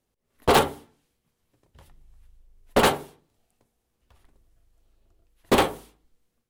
Box On Metal 1
A cardboard box hitting a piece of metal and sliding on it.
box, hits, metal, cardboard, impact